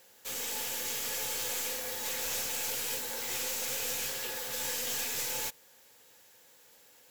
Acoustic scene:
restroom